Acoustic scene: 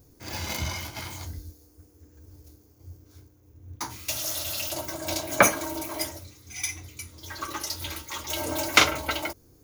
kitchen